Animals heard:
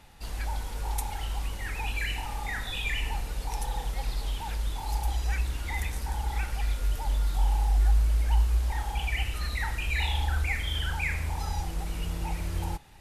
Ring-necked Dove, White-browed Robin-Chat